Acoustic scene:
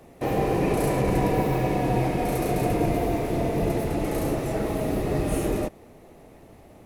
subway station